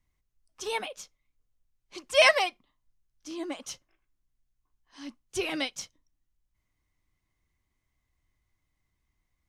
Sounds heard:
yell, shout, human voice